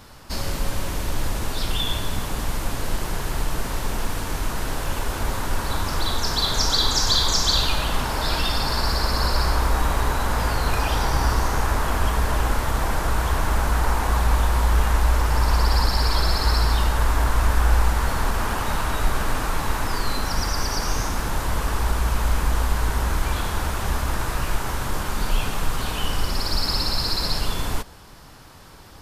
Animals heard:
Black-throated Blue Warbler, Ovenbird, Pine Warbler, Red-eyed Vireo